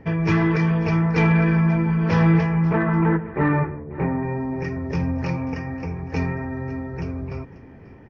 I am creator of this piece. Me playing on my Gibson Les Paul electric guitar. I made this so it can be looped and played repeatedly.
electric-guitar, free, guitar, music, original-music, streaming, video-game, video-music